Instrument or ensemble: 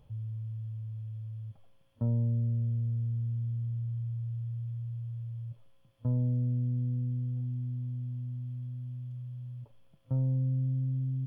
electric guitar